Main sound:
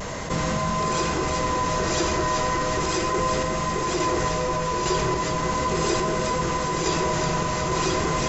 slide rail